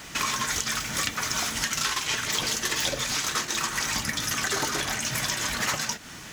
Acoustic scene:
kitchen